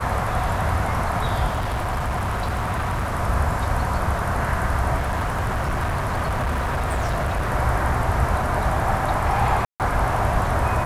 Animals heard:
Red-winged Blackbird